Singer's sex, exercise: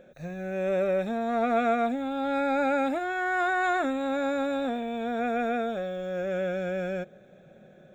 male, arpeggios